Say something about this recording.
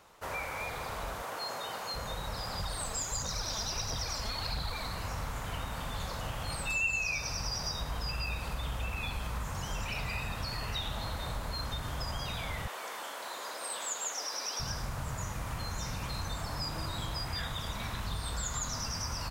Forest environment: Lots of birds and some village sounds in the background.